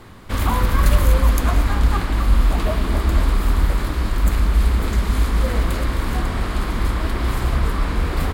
The typical sound of a mainstreet in a small town. This track was recorded in Pitlochry / Scotland, using the Soundman OKM microphones, an A3 adapter into the Edirol R-09 HR recorder. You can hear cars, people walking by and a squeaky shopdoor.
binaural, city, field-recording, scotland, street, town, traffic